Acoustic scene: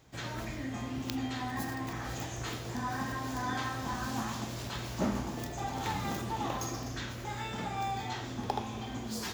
cafe